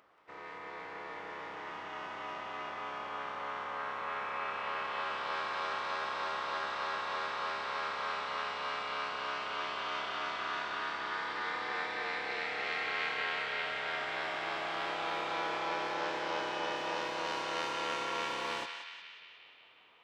Time Nightmares - 08
Time dilation dilated into concave ambient drone washes.
abstract, ambiance, ambience, ambient, atmosphere, atonal, dark, deep, digital, distorted, drone, effect, future, fx, horror, industrial, nightmare, pulsating, pulsing, sci-fi, sfx, sound, sound-design, sound-effect, soundeffect, space, spacey, stretch, synth, time